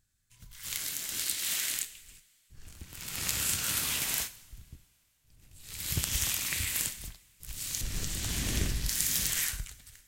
Ice Jel Pillow Smashing
frozen, ice